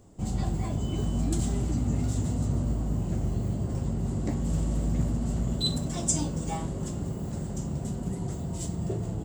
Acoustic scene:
bus